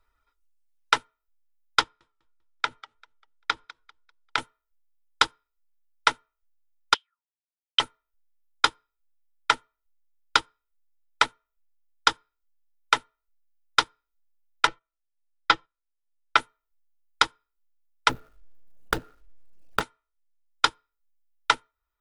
Wittner 70 BPM
Wooden Wittner metronome at 70 BPM, approx 1 minute duration.
70-bpm, tick-tock, wittner-metronome